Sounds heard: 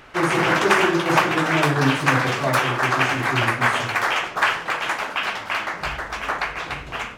applause, human group actions